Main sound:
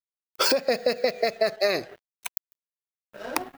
laughter